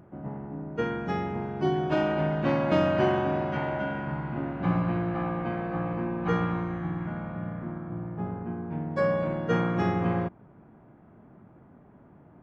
F Sharp Pentatonic Improv 05
Deep, even rumbling, soulful, Celtic sound, keys
pentatonic, celtic, instrumental, keys, soulful, deep, improvised, piano, f-sharp